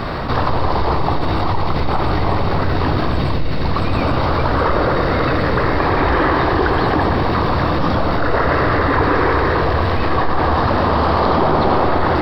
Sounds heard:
ocean, water